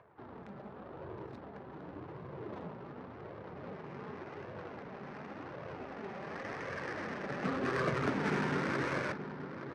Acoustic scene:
street